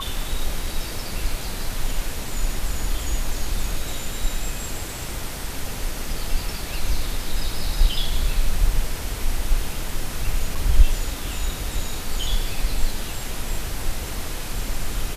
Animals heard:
American Robin, Golden-crowned Kinglet, Mountain Chickadee, Red-breasted Nuthatch, Western Tanager, Yellow-rumped Warbler